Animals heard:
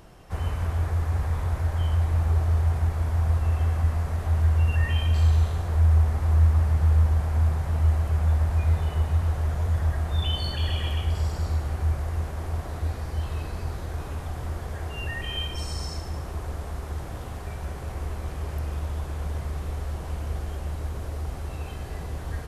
Wood Thrush